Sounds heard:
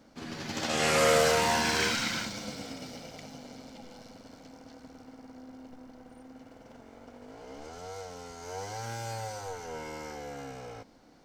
motorcycle, engine, motor vehicle (road), vehicle